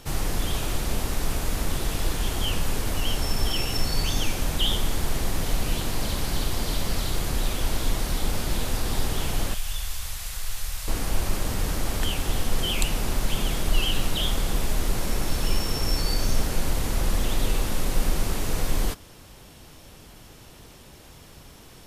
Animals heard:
Black-throated Green Warbler, Ovenbird, Red-eyed Vireo, Scarlet Tanager